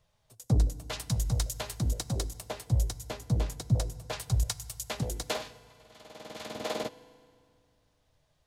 Some bars of basic drums with a fat indistinct bass. Some random effects used to make it more unpredictable.
drumloop, drums, electro, irregular, loop, processed